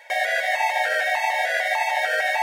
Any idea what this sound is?
FL studio 12
VSTI: 3x Osc-Loop1
Tone: G#6+F#6+G#6+B6
Tempo: 100
Soundgoodizer: D
Stereo Shaper: Stereoize
FL Flangus: Modulation
FL Filter:Tiny Speakers